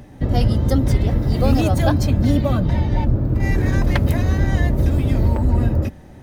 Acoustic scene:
car